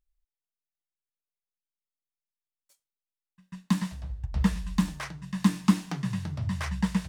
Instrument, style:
drum kit, hiphop